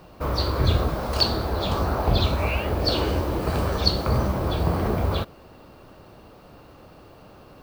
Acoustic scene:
park